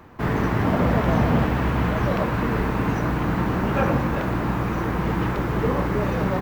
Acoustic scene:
residential area